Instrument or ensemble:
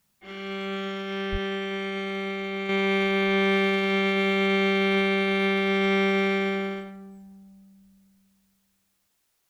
viola